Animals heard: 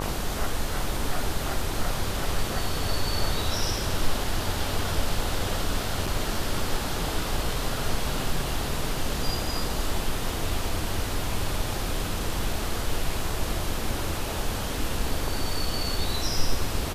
Black-throated Green Warbler, Common Merganser